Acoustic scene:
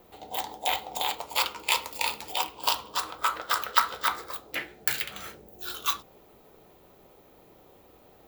restroom